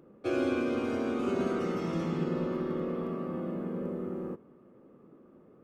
piano harp down 5
Grand piano harp glissando recorded on Logic Pro using a Tascam US-122L and an SM58
glissando, harp, magical, piano, pluck